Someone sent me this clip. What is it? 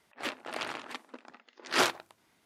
Shake, Pepples, Erratic Fast Shuffle
Foley for a bug scurrying along rocks in a glass tank. Fast, erratic hunting shuffling in the pebbles. Made by shaking a plastic jar of almonds.
sound, jar, nuts, falling, shuffle, bug, terrarium